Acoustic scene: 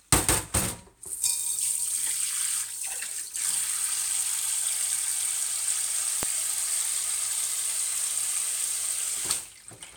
kitchen